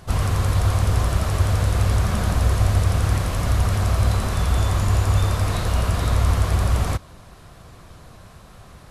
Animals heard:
Song Sparrow